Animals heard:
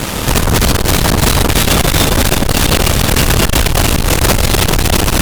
Red-eyed Vireo, White-throated Sparrow